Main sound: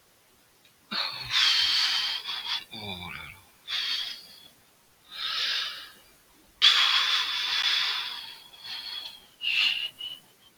sigh